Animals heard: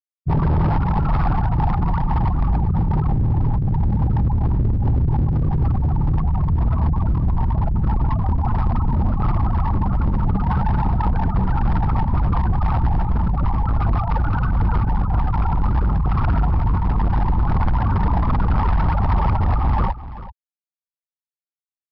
Gray Catbird